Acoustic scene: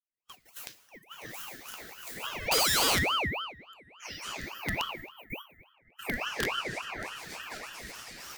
elevator